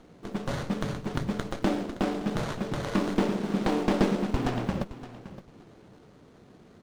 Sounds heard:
drum kit, percussion, musical instrument, music